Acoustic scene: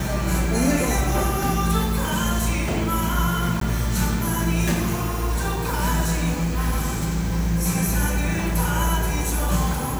cafe